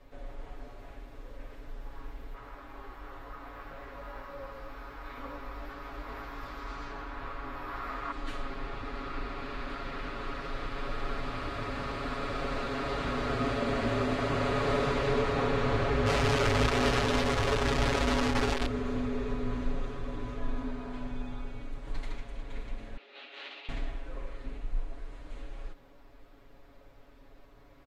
Tramway underground
Down at the tubestation at midnight... well, in Hannover/Germany the tramway goes underground in the city center. This clip was recorded on the 06.12.2005 at Aegi station,using the Soundman OKM II and a Sharp IM-DR 420 MD recorder. The tram arrives and leaves shortly after with not so many people about.
binaural, field-recording, tram, underground